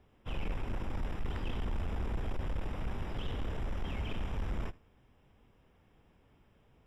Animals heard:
Red-eyed Vireo